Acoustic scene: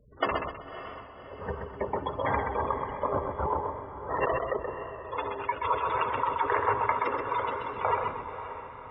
kitchen